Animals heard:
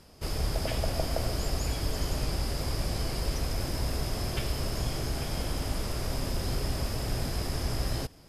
Common Grackle